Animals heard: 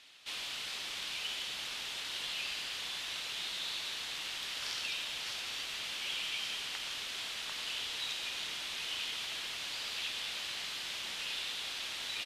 Red-eyed Vireo